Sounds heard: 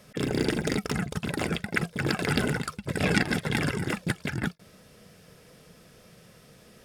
gurgling, water